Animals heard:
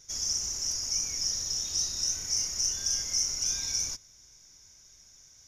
Buff-throated Woodcreeper, Fasciated Antshrike, Piratic Flycatcher, Spot-winged Antshrike, Yellow-margined Flycatcher